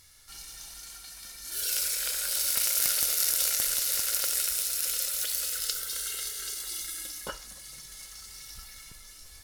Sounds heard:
frying (food), domestic sounds and home sounds